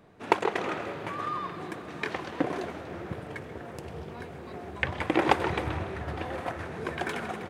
Right next to the MACBA museum in barcelona
there is a square frequented by skateboarders. This was recorded by
putting the microphone on the floor direction skaters. You can hear
nice stereo effects as the skateboard rolls past. There was some whind, so some nasty sideeffects.